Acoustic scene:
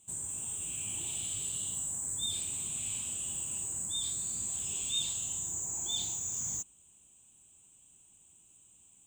park